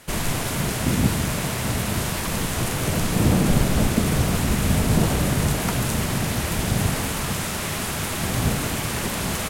summer storm in switzerland 2018